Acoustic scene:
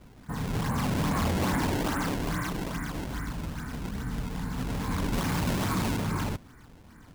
residential area